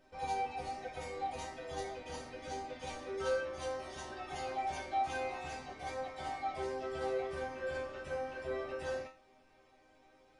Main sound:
speech